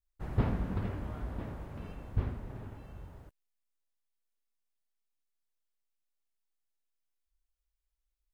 Distant fireworks outdoor in Ottawa
ZoomH1
2015
city, fireworks, distant, loud, fire, work, explosion, hit, far